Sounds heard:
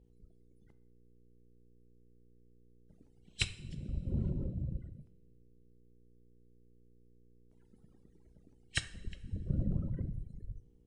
fire